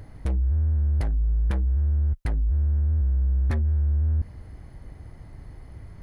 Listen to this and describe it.
DeepBassloop3 LC 120bpm
Electronic Bass loop